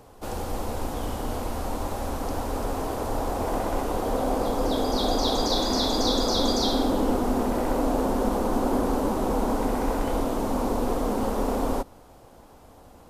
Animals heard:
Blue-headed Vireo, Downy Woodpecker, Ovenbird